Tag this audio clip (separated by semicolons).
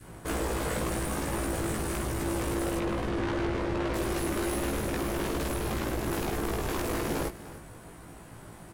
chopper; field; recording; snow